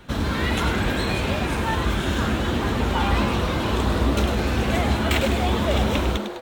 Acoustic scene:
park